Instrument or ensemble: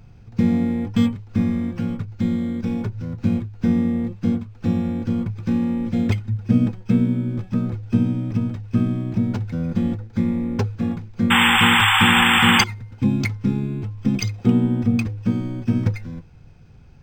acoustic guitar